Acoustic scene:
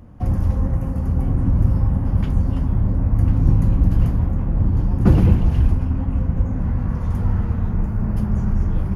bus